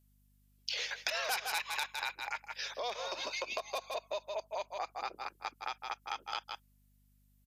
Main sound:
laughter